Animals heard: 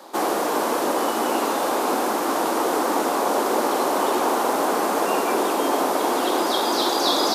Blue-headed Vireo, Hermit Thrush, Ovenbird, Swainson's Thrush